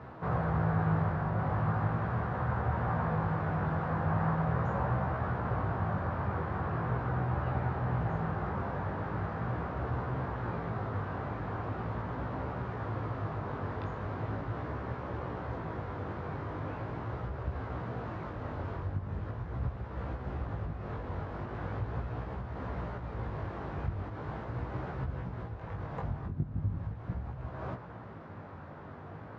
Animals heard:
Northern Cardinal, unidentified bird